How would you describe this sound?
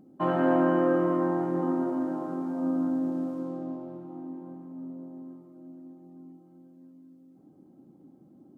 Bowed electic guitar - F5(b7, 9) chord (2)
Electric guitar played with a violin bow playing a F5(b7, 9) or Fm9(omit b3) chord
soundscape, guitar, string, orchestral, reverb, spacey, bow, chord, electric, violin, bowed, huge